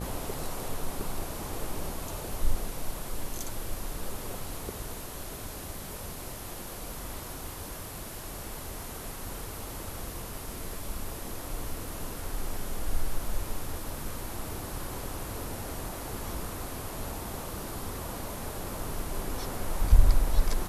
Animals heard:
Hawaii Amakihi